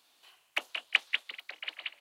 Ice Crack 9
break, crack, foley, ice, ice-crack, melt